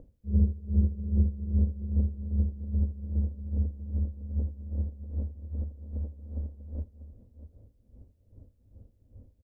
Soft strike on a very big wok. Sounds very warm with slight modulation and gentle attack
gong, kitchen, percussion, wok